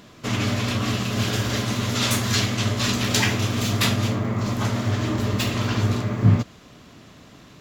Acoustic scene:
restroom